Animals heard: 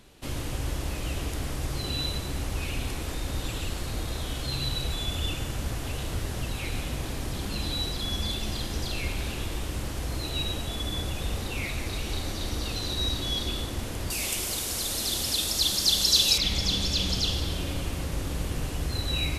Black-capped Chickadee, Ovenbird, Red-eyed Vireo